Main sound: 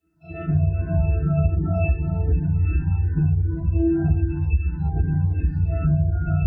violin